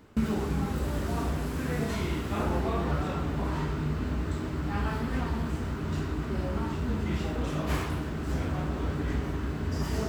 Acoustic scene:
restaurant